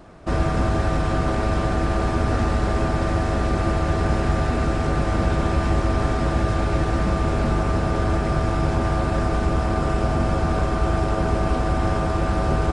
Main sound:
washing machine